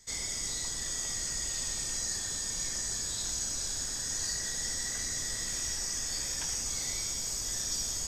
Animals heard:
Black-billed Thrush, Hauxwell's Thrush, Rufous-fronted Antthrush, unidentified bird